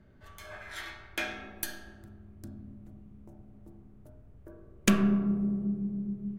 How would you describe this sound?
singletary metal sculpture
This is an excerpt of a longer composed field recording that was captured on a steel untitled metal sculpture at 4am at the University of Kentucky's Singletary Center for the Arts (we did it at night so as to not get caught by the security).
field-recording, metal, steel, sculpture, scraping